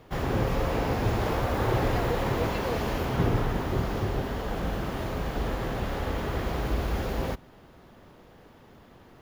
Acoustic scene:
bus